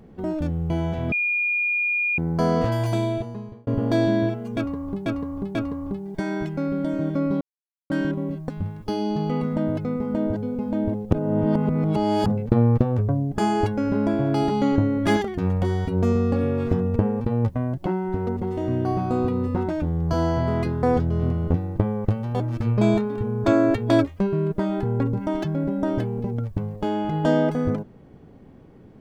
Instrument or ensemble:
acoustic guitar